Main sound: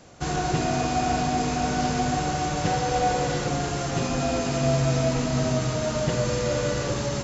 slide rail